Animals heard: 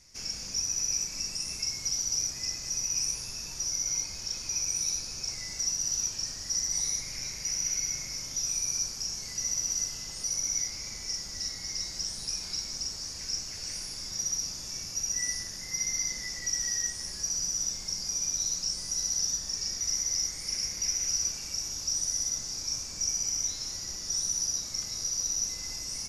Black-faced Antthrush, Buff-breasted Wren, Hauxwell's Thrush, Plumbeous Antbird, Thrush-like Wren